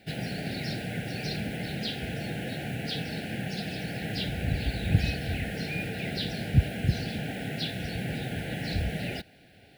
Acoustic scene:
park